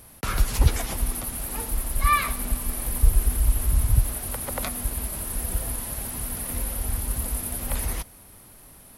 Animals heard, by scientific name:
Tettigonia viridissima